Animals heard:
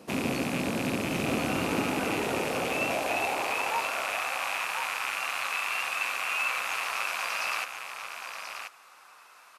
Tufted Titmouse